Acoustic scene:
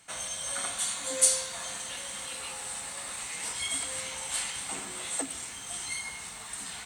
cafe